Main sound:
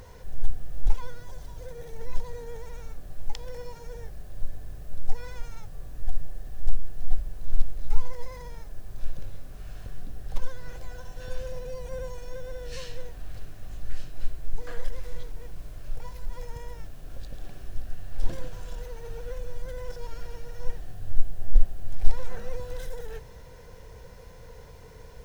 mosquito